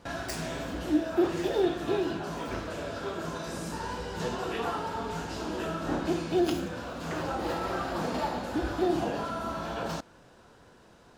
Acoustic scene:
cafe